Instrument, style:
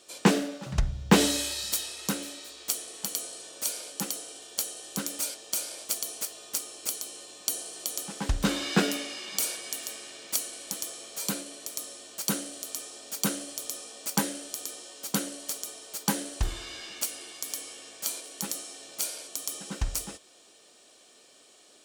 drum kit, jazz